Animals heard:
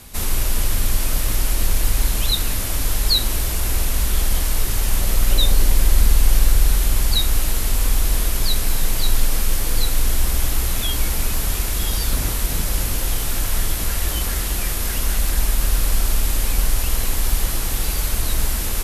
Erckel's Francolin, Hawaii Amakihi